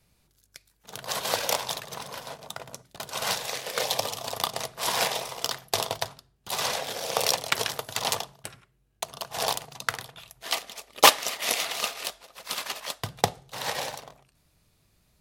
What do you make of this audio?
Ice in bucket
catering, pack, stereo, tap, water